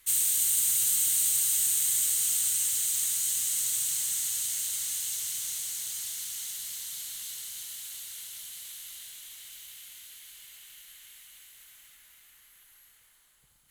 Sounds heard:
hiss